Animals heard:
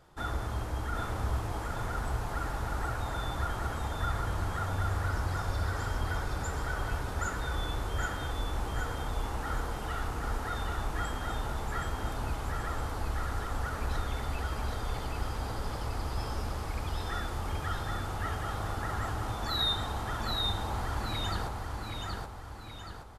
American Crow, Black-capped Chickadee, Brown-headed Cowbird